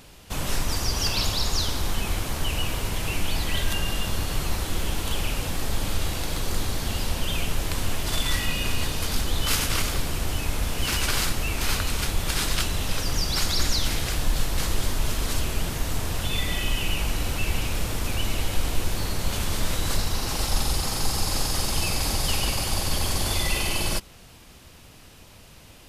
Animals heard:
American Robin, Chestnut-sided Warbler, Eastern Wood pewee, Red Squirrel, Red-eyed Vireo, Wood Thrush